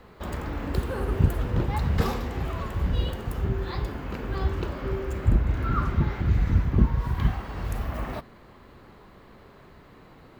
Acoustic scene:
residential area